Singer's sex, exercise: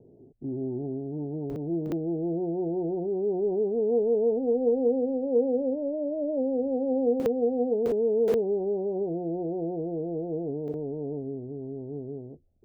male, scales